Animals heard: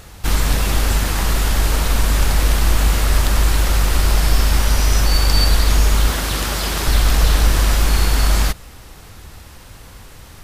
Black-throated Green Warbler, Ovenbird